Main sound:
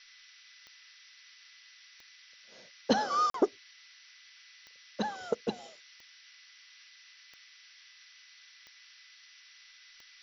cough